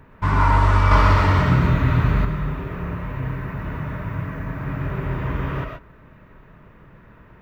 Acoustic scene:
street